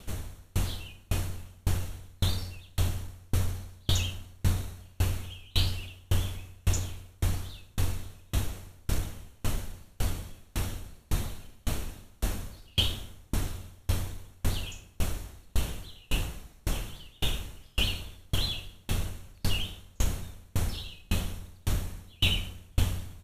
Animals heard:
Red-eyed Vireo, Scarlet Tanager